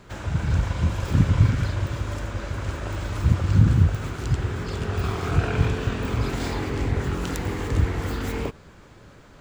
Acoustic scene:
residential area